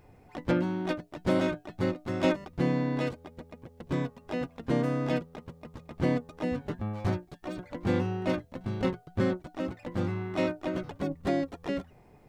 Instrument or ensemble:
acoustic guitar